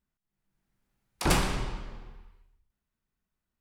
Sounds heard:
slam, wood, door, domestic sounds and home sounds